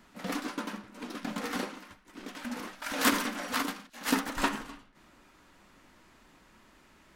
Forbes Project 1 1#07
I used a tin garbage bin. It's being shaken with objects inside that make a loud rumble, thud, and crash sound.